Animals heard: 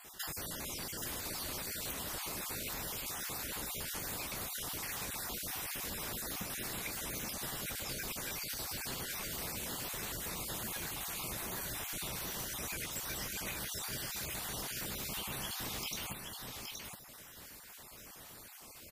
Gray-backed Camaroptera